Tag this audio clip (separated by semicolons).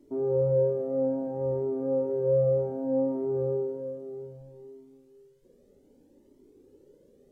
texture; soundscape; pads